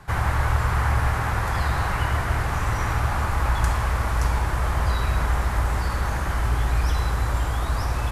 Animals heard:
Gray Catbird